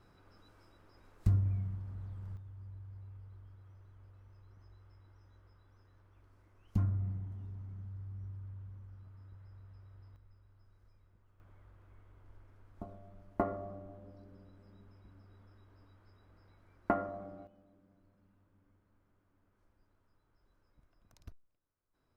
03 metal kicks
me kicking in a huge metal structure up in a mountain + distant birds and ambiance.
snare, kick, metal